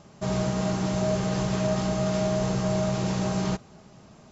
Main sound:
pump